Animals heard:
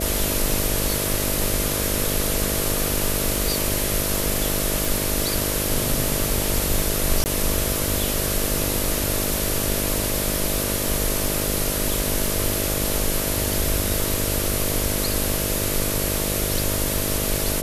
Hawaii Amakihi